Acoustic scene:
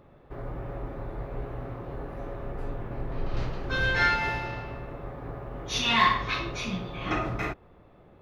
elevator